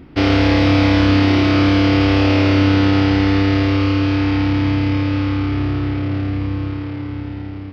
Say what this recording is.
C2 Power Chord Open
Distortion, Melodic